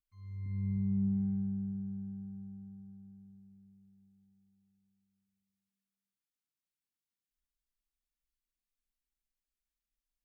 Magical Glowing
Sound, Free, Glowing, Magical